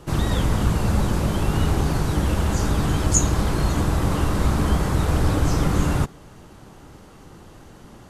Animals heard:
Rufous-capped Warbler